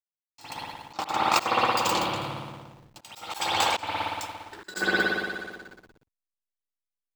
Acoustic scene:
kitchen